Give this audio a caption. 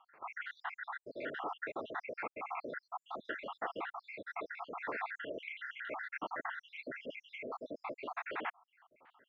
River rapid Camp Blommaberg 3
Recording of a small rapid in the river Voxnan in Sweden.
Equipment used: Zoom H4, internal mice.
Date: 14/08/2015
Location: Camp Blommaberg, Loan, Sweden
Rapid, Water